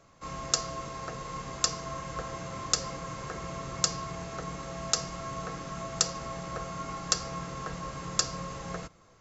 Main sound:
valve